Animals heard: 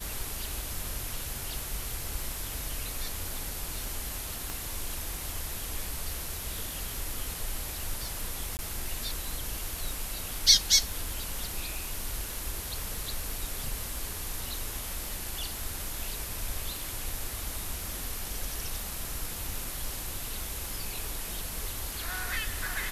Erckel's Francolin, Hawaii Amakihi, House Finch